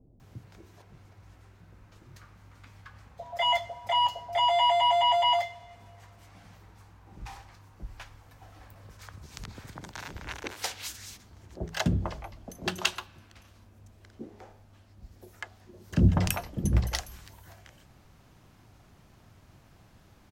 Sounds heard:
bell ringing, door open close, footsteps, keychain